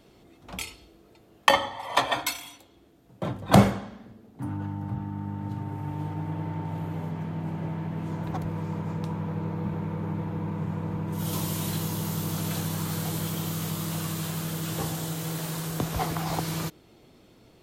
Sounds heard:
cutlery dishes, microwave, running water